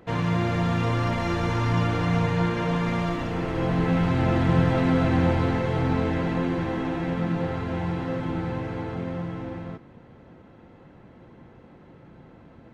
Orchestral Strings, Warm, A
Messing around with some sample libraries, I fell in love with this string sound and created a warm, musical phrase that is slow and calm, almost dream-like.
The progression is:
A-flat Major 7th
A Major 7th
A-flat Major 7th
A Major 7th
F Major 7th
B-flat Major Augmented 4th
F Major 7th
An example of how you might credit is by putting this in the description/credits:
Originally created in Cubase with the EastWest sample libraries on 18th September 2017.